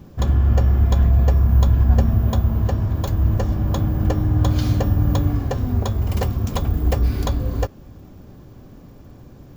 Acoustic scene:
bus